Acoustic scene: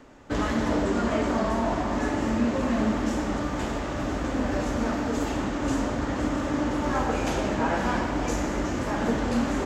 subway station